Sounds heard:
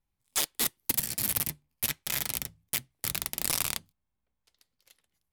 packing tape and duct tape, domestic sounds and home sounds